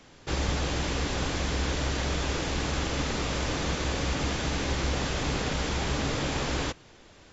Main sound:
fan